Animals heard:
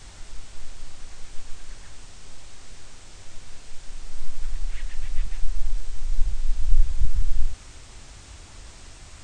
Band-rumped Storm-Petrel